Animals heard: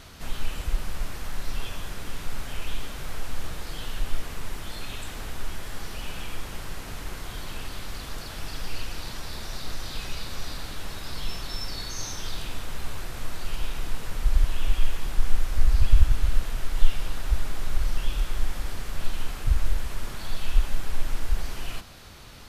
Black-throated Green Warbler, Ovenbird, Red-eyed Vireo